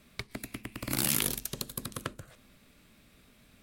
Queneau carton Plus moins rapide 01
grattement sur un carton alveolé